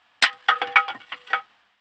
Falling logs in a woodshed 06
Falling logs in a woodshed
Recorded with digital recorder and processed with Audacity